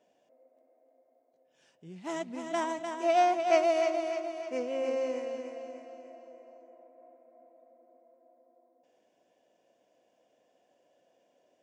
had me like yeah
vocal i did for a song of mine . love to hear what you did with it
vocal, voice, male, sexy